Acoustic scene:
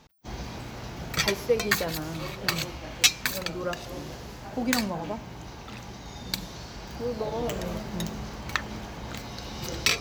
restaurant